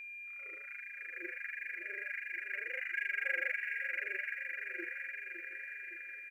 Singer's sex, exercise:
male, arpeggios